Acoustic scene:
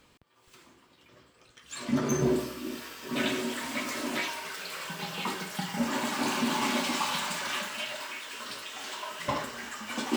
restroom